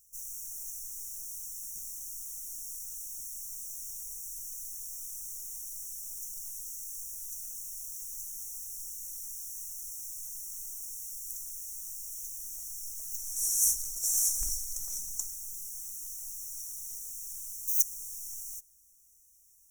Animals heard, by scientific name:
Poecilimon elegans